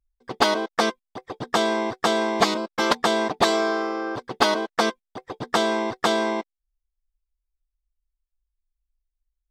Song1 GUITAR Do 4:4 120bpms
bpm, rythm, Guitar, 120, HearHear, loop, Do, Chord, blues, beat